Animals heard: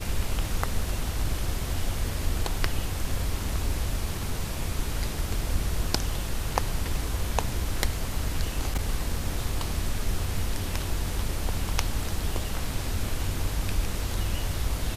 Ovenbird